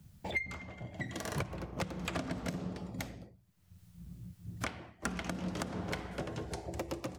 Old Spanish House Doors Open and Close
Large wooden doors opened and closed in old Spanish house near Madrid, recorded with Sony M10. Some room reverb.
scary, sony-m10, handle, creak, wooden, squeak, horror, door, open, old, close